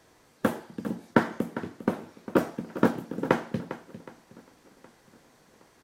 cedar chest 01 126bpm
This is a sample of me banging on a cedar chest in my living room. I recorded this sample using the Voice Memos app on my iPhone 4.